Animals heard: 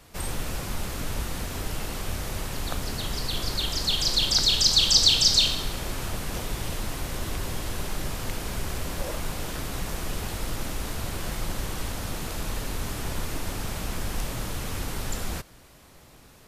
Ovenbird